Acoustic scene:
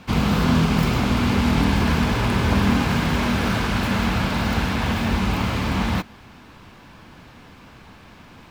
street